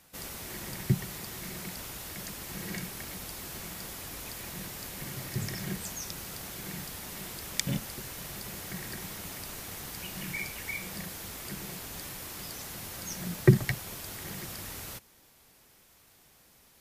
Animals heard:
Common Bulbul